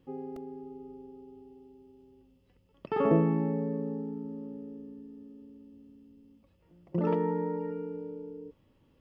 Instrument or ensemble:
electric guitar